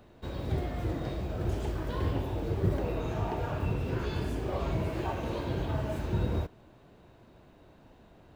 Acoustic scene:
subway station